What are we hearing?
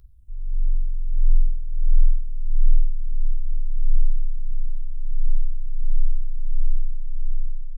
Sub impact sound fx
Sub, low, massive